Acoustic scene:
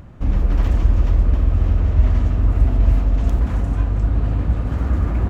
bus